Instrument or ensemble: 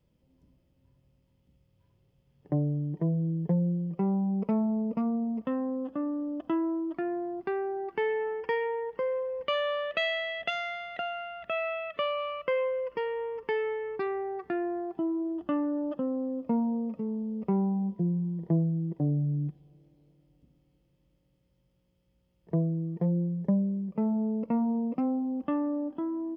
electric guitar